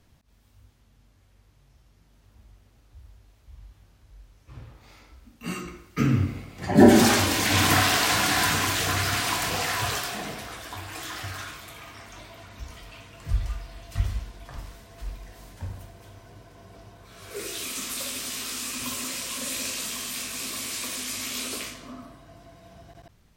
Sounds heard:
footsteps, running water, toilet flushing